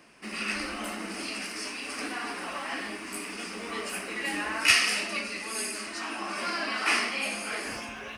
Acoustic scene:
crowded indoor